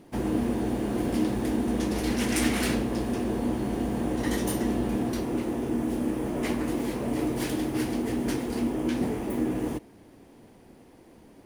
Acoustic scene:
cafe